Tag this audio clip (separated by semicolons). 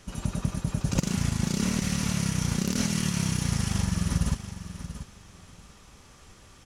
diy; field; mediawhore; recording